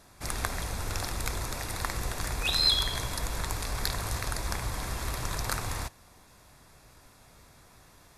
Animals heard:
Wood Thrush